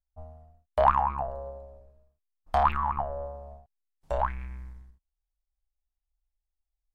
boing sounds
Series of sounds from a jews harp